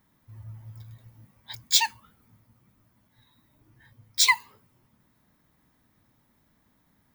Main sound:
sneeze